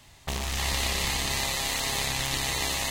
90 Nuclear Atomik Pad 03
standard lofi hiphop pad
atomic, free, hiphop, lofi